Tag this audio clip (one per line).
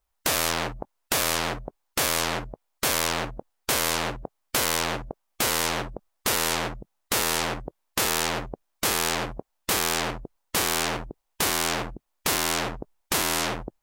aftershock
dark
distorted
hard
kick
synthesized